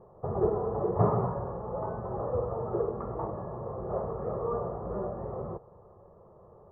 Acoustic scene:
cafe